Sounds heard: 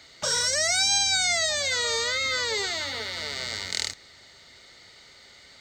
squeak, door, domestic sounds and home sounds